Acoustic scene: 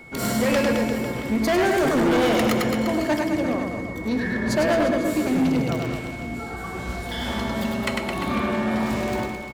restaurant